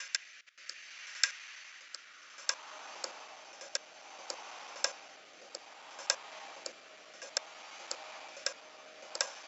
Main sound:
valve